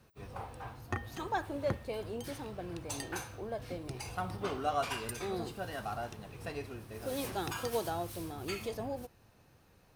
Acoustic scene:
restaurant